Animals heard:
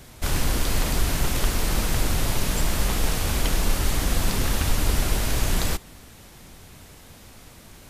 Black-and-white Warbler